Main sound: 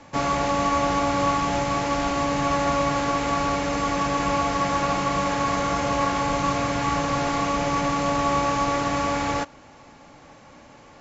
fan